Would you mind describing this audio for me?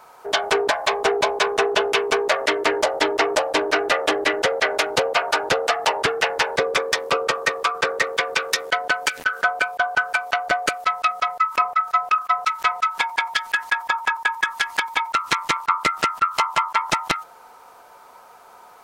A sound sequence captured from different points of my physical model and different axes. Some post-processing (dynamic compression) may present.
finite-element-method, synthesis, weird